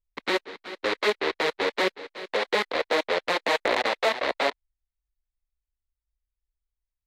This is an emo type sound,at 160bpm
emo, synth, dance